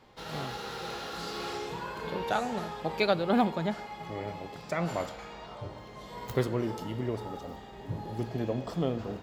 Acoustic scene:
cafe